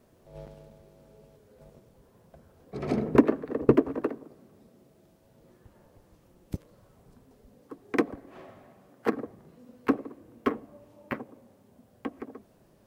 about billiard ball
Some sound about the billiard ball.
I recorded it using Tascam dr60dmkii with a shotgun microphone at "Bitpart Cafe" in my school.
It is not a studio recording; therefore not so clean.
dark, movie, soundtrack, sounddesign, entertainment, foley, billiard, cinematic, ball, film